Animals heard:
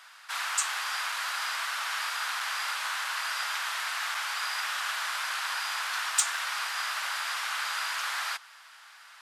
Rufous-capped Warbler